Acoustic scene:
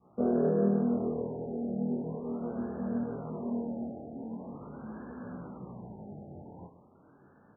residential area